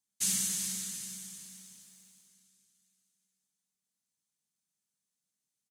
A fabulous snare. Made in FL Studio, used Grv snare clap 30 preset sample in FL with heavy reverb, lots of wet, some mastering and EQing, played at the same time as a few other snares.
dubstep, sample, snare